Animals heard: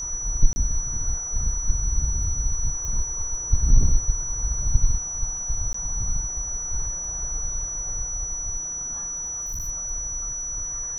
Blue Jay, Canada Goose, Song Sparrow